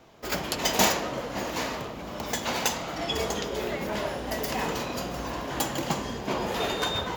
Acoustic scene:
restaurant